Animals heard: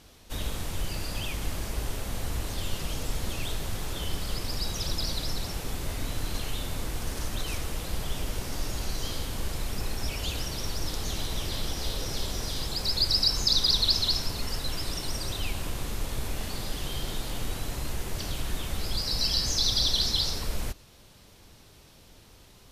Blackburnian Warbler, Chestnut-sided Warbler, Eastern Wood pewee, Golden-crowned Kinglet, Ovenbird, Red-eyed Vireo